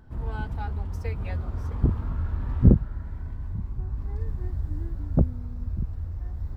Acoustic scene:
car